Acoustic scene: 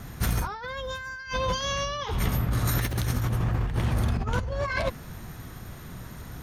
residential area